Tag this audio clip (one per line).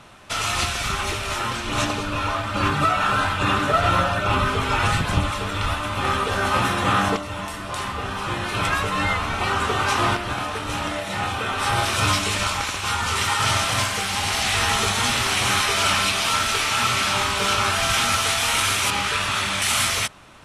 crowd
fireworks
performance
karnavires
malta
festival
poznan
theatre
poland